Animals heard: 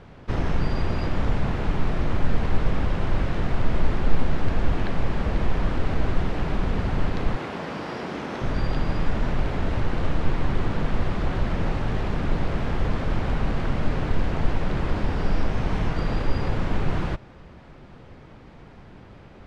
Black-throated Green Warbler